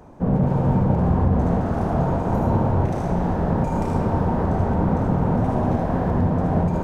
Storm noise
ambience, ambient, atmo, atmos, atmosphere, atmospheric, background, background-sound, Boom, general-noise, indoor, Rain, soundscape, Storm, Thunder, Thunderstorm, Weather, wind